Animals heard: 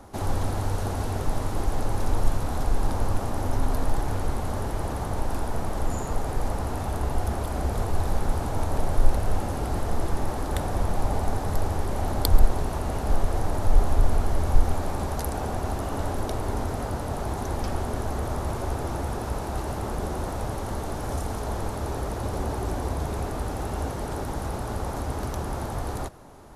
Brown Creeper